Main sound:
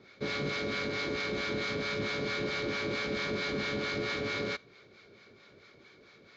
pump